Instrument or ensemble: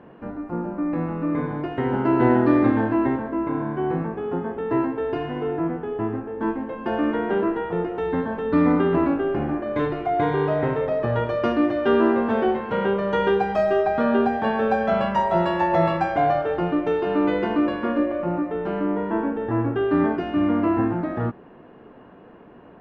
solo piano